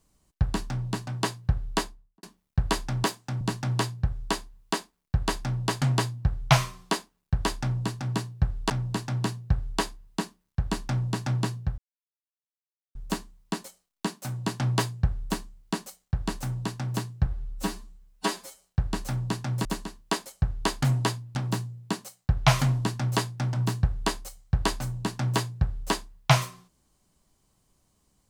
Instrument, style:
drum kit, afrocuban